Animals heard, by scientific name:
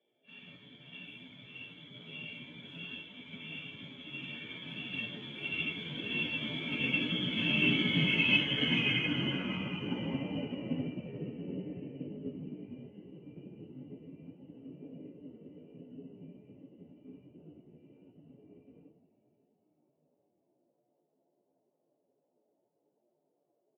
Oecanthus fultoni